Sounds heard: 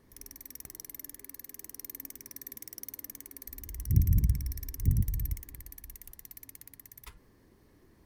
bicycle, vehicle